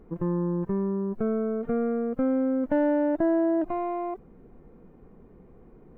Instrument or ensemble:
electric guitar